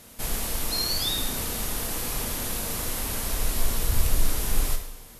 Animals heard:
Hawaii Amakihi